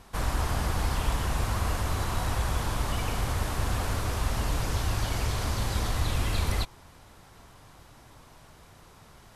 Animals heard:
Northern Cardinal